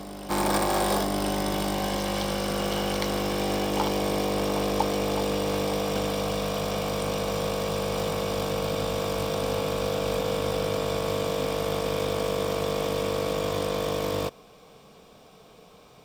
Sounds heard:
coffee machine